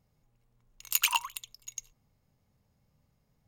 sh ice cube drop into glass 2
Dropping a couple of ice cubes into a cocktail glass with liquid in it. Schoeps CMC641 microphone, Sound Devices 442 mixer, Edirol R4-Pro recorder.
drop, glass, ice-cubes